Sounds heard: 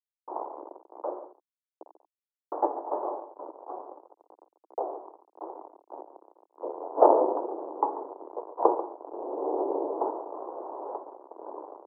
footsteps, wardrobe drawer open close, window open close